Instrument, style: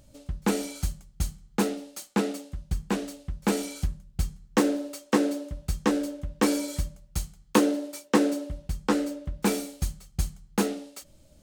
drum kit, funk